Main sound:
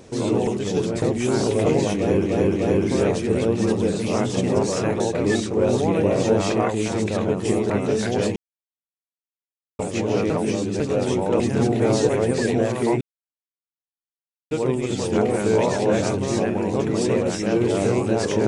speech